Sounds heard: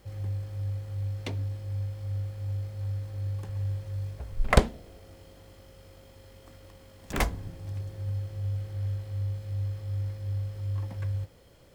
slam, engine, door, domestic sounds and home sounds